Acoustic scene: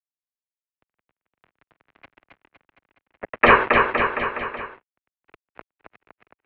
kitchen